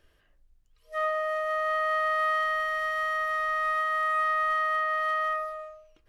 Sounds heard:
wind instrument and woodwind instrument, musical instrument, music